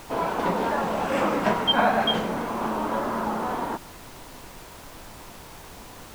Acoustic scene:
cafe